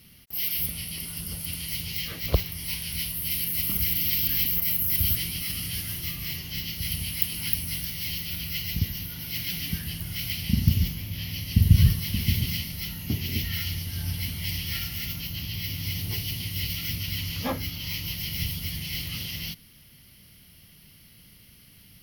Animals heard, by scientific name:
Pterophylla camellifolia